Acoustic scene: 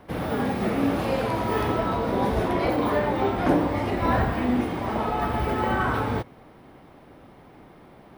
cafe